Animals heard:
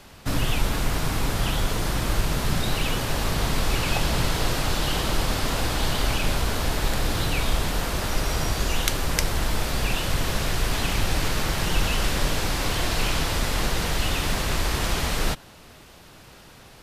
American Redstart, Red-eyed Vireo